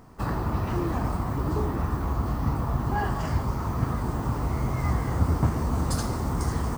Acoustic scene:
park